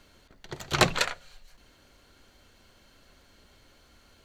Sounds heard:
microwave oven, domestic sounds and home sounds